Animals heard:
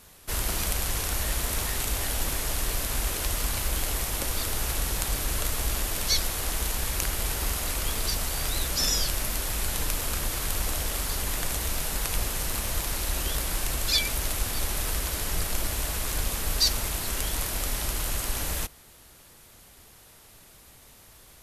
Hawaii Amakihi, Hawaiian Hawk, House Finch